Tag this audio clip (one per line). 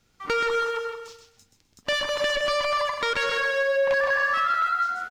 guitar
tube